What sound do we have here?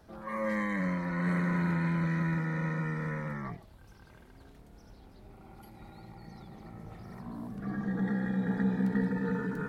Camel Farm Bahrain (February 27th 2016) - 1 of 2
Short recording of a large group of male camels calling to a pack/herd of females in an opposite enclosure. Recorded at the Janabiya Royal Camel farm in Bahrain.
camel, field-recording, growl, nature